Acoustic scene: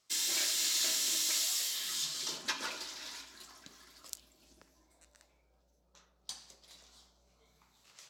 restroom